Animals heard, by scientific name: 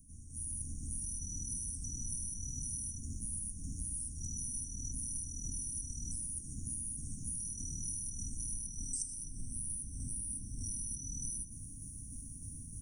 Dendropsophus minutus, Leptodactylus podicipinus